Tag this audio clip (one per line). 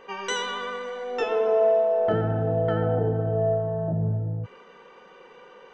electronica
loop
synth